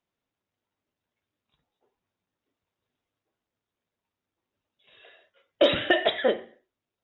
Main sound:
cough